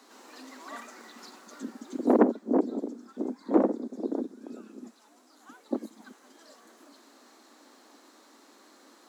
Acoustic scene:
park